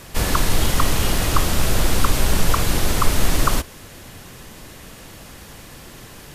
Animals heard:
Eastern Chipmunk